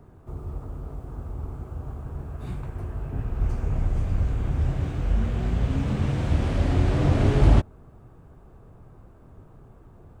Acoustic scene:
bus